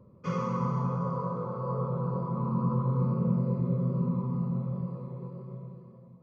horror-effects hit suspense metal impact metallic percussion